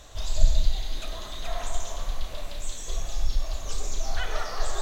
forest-bird (1)
Birds in the forest in the morning in the mountains of Darjeeling, Bengal